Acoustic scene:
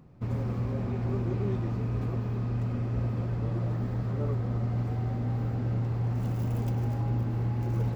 subway